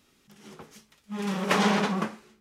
chaise glisse5
dragging a wood chair on a tiled kitchen floor